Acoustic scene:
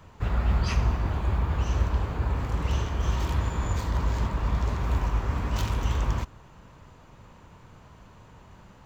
park